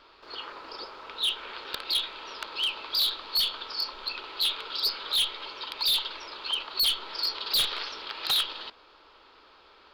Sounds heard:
bird vocalization and bird call and bird song, bird, wild animals, animal